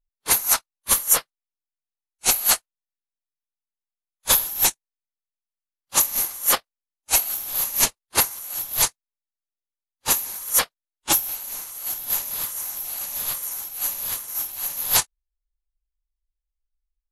Accum Stutter
Multiple breath sounds. Heavily processed. Increasing length.
breath, highly-processed